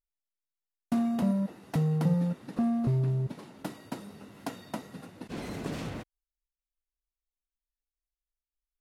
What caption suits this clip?
Mgreel piano, synths and trains
I put together a few synth lines, piano, melodies, a bass-line, one rhythmic train field recording and a 20 second field recording of a train passing by. See it as separated tracks from a song.
The synths lines were created in Ableton Live at 110 BPM..
This is my first mgreel with a bit of musicality. All suggestions are welcomed.